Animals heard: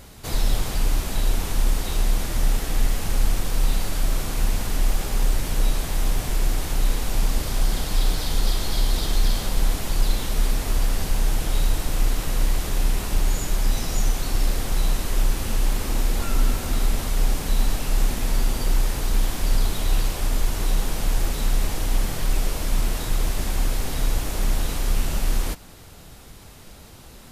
American Herring Gull, American Robin, Black-throated Green Warbler, Brown Creeper, Ovenbird, Purple Finch